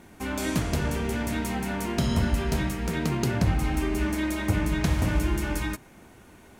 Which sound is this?
Epoch of War 9 by RAME - War Victory Fight Music Loop
Epoch of War is a war theme looping sound with triumphant and cinematic feel to it. There are a few variations, available as Epoch of War 1, Epoch of War 2, and so on, each with increasing intensity and feel to it.
I hope you enjoy this and find it useful.